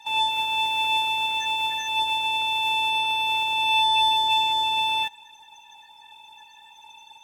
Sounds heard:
bowed string instrument, musical instrument, music